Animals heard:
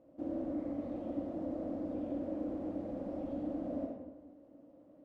Red-eyed Vireo